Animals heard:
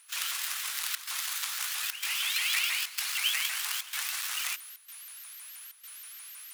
American Robin, Black-throated Blue Warbler, Eastern Wood pewee, Pine Warbler, Wood Thrush